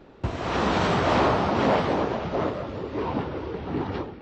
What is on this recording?
mim-23 hawk missile launch 2 less echo
Specific details can be red in the metadata of the file.